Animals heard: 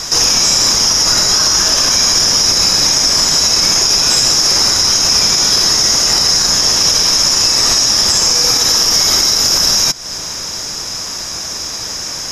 Hauxwell's Thrush, Mealy Parrot